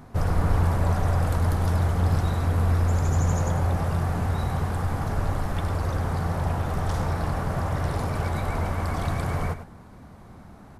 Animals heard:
Black-capped Chickadee, White-breasted Nuthatch